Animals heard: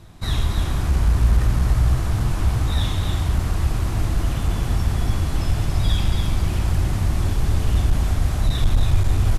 Northern Flicker